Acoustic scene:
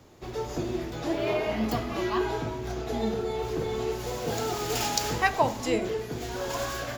cafe